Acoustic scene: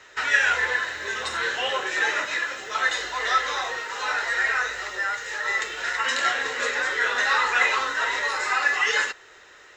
crowded indoor